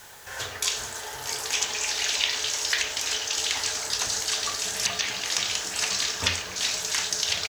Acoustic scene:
restroom